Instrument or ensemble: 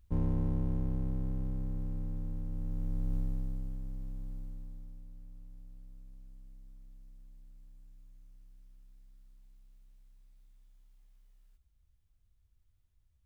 fm piano